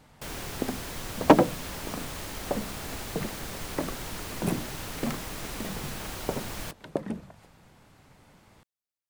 Footsteps with boots on sand to a wood walkway next to a beach.